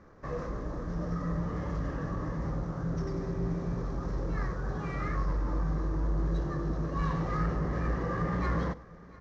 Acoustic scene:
residential area